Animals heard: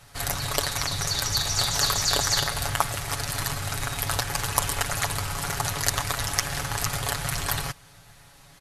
Black-capped Chickadee, Ovenbird